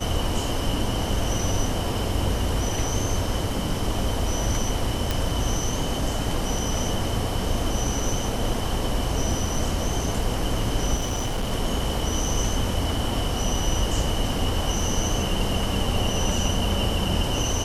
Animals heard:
Rufous-capped Warbler